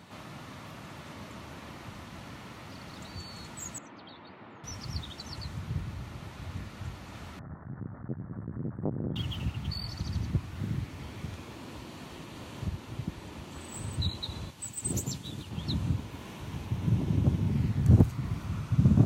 Birds singing in a tree by a streM